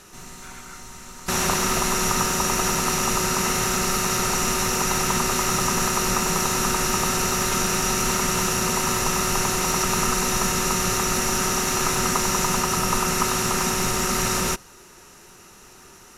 casette being loaded and rewound
Cassette tape being loaded and rewound.